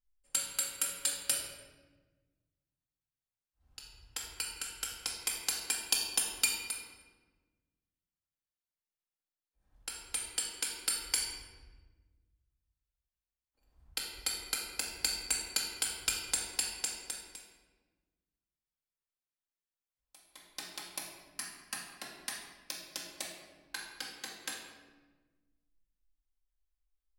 14GNechvatalovaJ-chisel
middle distance, outdoors
close distance outdoors
Recorded on ZOOM H1 recorder
CZ, Czech, differt-anngle-knocking-on-concrete, knocking-on-concrete, Pansk, Panska, three-knocks